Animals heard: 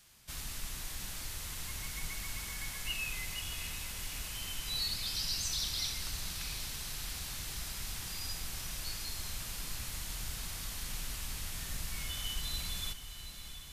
Chestnut-sided Warbler, Hermit Thrush, Pileated Woodpecker